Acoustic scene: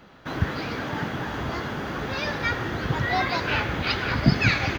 residential area